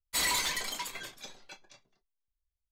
Glass Smash 1 (loud, clipped)
Breaking glass bottles at the recycling plant using the XY mic on a good, non-windy summers day. The effect is really quite throwing the glass bottle hard enough so that when it hits otherwise broken glass, it will break and create an intense scattering sound of individual pieces which can be aesthetically pleasing to the ears.
Note: this is badly clipped which may "harshen" the sound, resulting in diminished dynamics and perceived quality. Future uploads are recorded more carefully.